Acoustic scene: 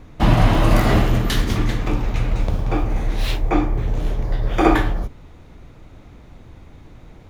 elevator